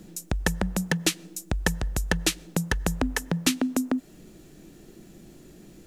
A 100 BPM, 2 measure electronic drum beat done with the Native Instruments Battery plugin